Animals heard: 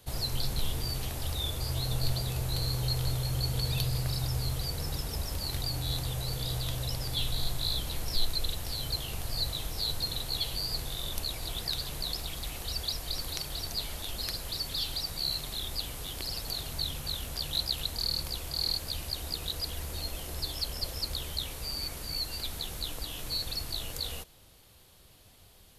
Eurasian Skylark